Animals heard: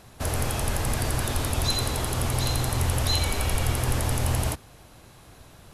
American Robin